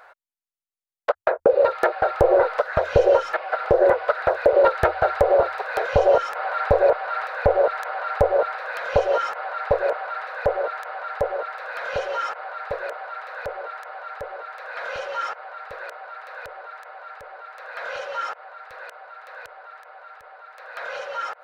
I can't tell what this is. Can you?
Flower loop 80 bpm 1
Since I really liked his description I had to pay him an honour by remixing this samples. I cutted up his sample, pitched some parts up and/or down, and mangled it using the really very nice VST plugin AnarchyRhythms.v2. Mastering was done within Wavelab using some EQ and multiband compression from my TC Powercore Firewire. This loop is loop 1 of 9.